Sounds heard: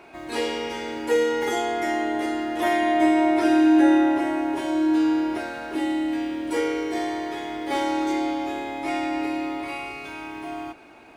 harp, musical instrument, music